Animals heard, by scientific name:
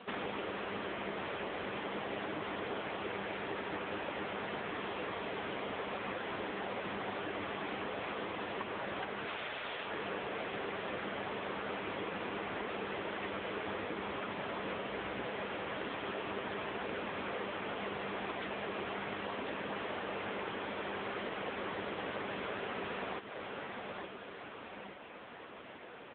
Tessellana lagrecai